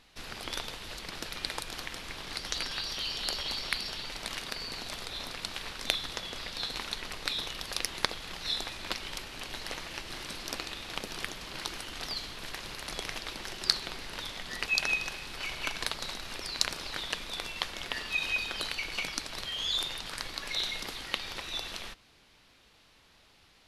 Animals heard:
Hawaii Amakihi, Iiwi